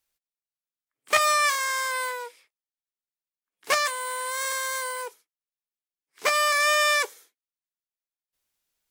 This is several takes in a row of the typical party noise maker.